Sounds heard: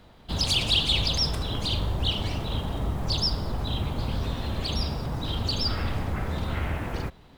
chirp and tweet, bird vocalization and bird call and bird song, bird, wild animals, animal